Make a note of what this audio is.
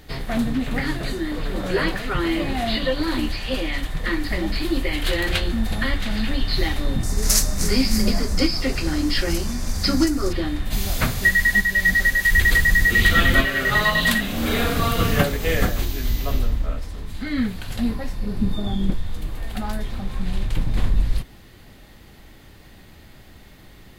Blackfriars - Announcement the station is closed